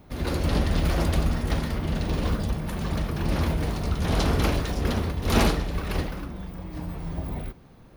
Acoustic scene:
bus